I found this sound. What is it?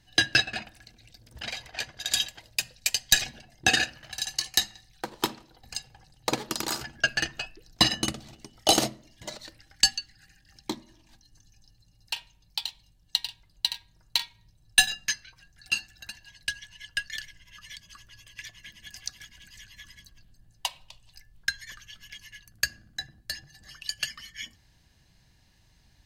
Dishes I moved around in the sink and against eachother. Some water and wet sounds too.
Recorded with Sony TCD D10 PRO II & Sennheiser MD21U.